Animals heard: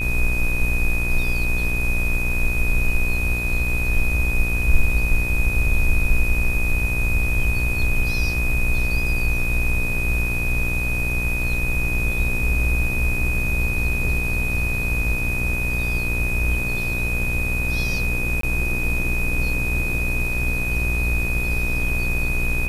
Hawaii Amakihi